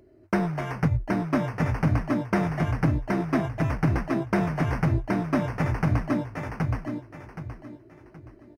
8 bit game loop 004 simple mix 3 short 120 bpm
bpm, electronic, gamemusic, loop, 120, bass, josepres, 8-bit, electro, loops, nintendo, gameloop, synth, game, free, beat, sega, 8-bits, bit, 8bitmusic, gameboy, 8bit, 8, mario, drum, music